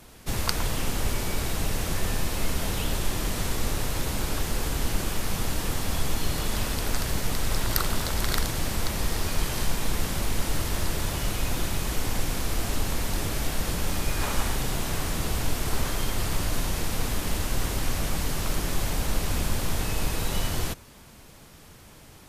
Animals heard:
Hermit Thrush